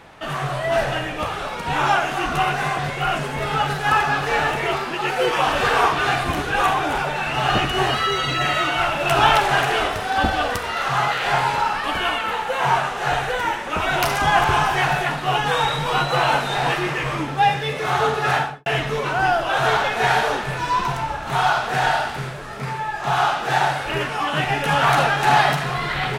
boxe match
Box match in North France.2014
Gong, speaker, fight with fervent supporters shouting, coach advice. 2 rounds.
Recorded with schoeps set up: overhall AB ORTF couple and 4 CMC6 MK4 located at the corners of the ring.
Reducted to LR stereo
boxe, match, sport